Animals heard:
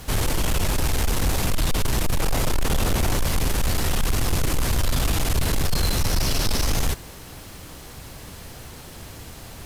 Black-throated Blue Warbler, Red-eyed Vireo